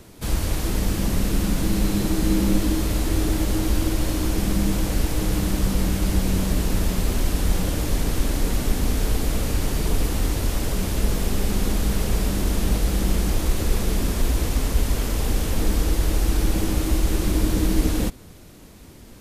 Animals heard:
Winter Wren